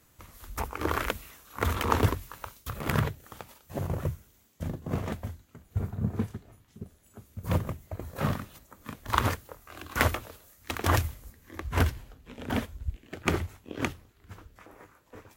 Walking up and down wooden steps with snow on them at different speeds.